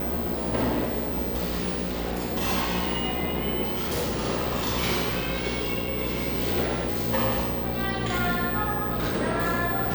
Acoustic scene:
cafe